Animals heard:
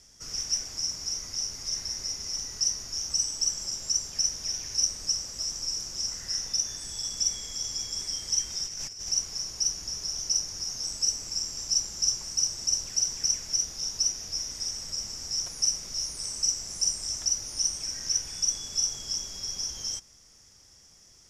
Amazonian Grosbeak, Black-faced Antthrush, Buff-breasted Wren, unidentified bird